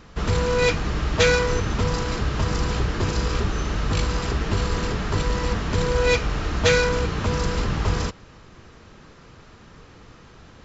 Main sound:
slide rail